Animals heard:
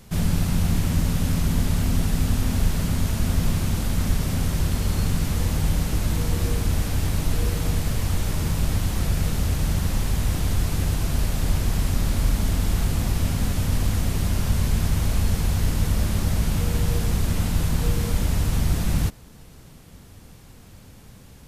Black-throated Green Warbler, Mourning Dove